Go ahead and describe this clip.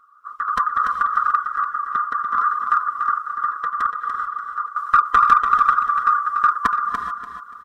drum-like instrument. Sounds for your toolbox.
bits, fragments, lumps